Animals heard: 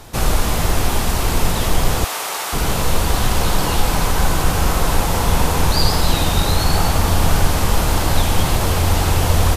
Blue-headed Vireo, Eastern Wood pewee